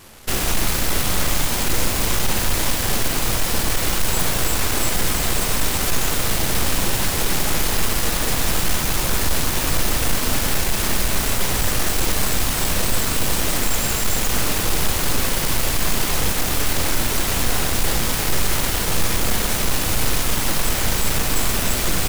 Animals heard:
Golden-crowned Kinglet